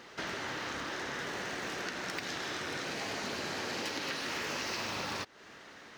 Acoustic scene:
residential area